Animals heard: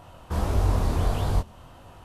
Red-eyed Vireo